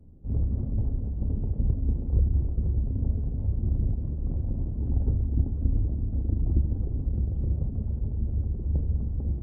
Kitchen Sink Contact Mic Recording (Geofon)
Recording of a kitchen sink filling and draining. This was recorded using a LOM Geofon contact microphone into a Sony PCM-A10.
PCM-A10, soundscape, contact-mic, water, drone, contact-microphone, sink, draining, basin, apartment, ambience, ambient, plumbing, kitchen, splash, recording